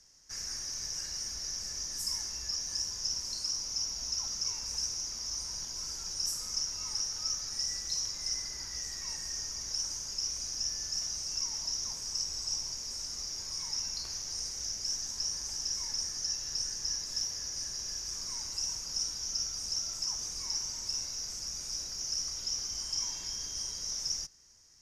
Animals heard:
Barred Forest-Falcon, Black-faced Antthrush, Buff-throated Woodcreeper, Collared Trogon, Hauxwell's Thrush, Thrush-like Wren, unidentified bird